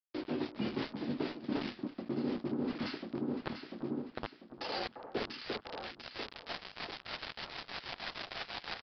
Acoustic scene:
kitchen